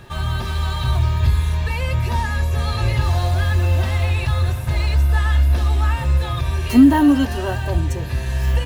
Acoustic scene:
car